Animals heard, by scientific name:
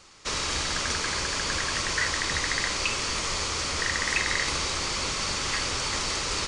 Boana bischoffi, Sphaenorhynchus surdus